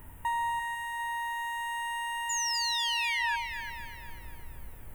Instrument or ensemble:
accordion